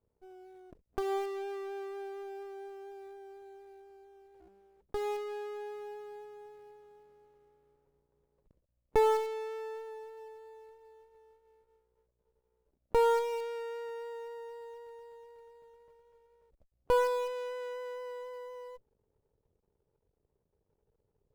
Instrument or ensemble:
electric guitar